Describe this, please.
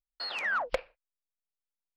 shutting off analog radio 2
An effect I put together with a oscilloscope sound borrowed from Urupin (210521) and snapping my fingers played back at 25% speed.
analog, electronic, radio, shortwave